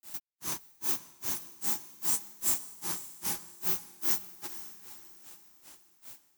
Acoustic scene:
cafe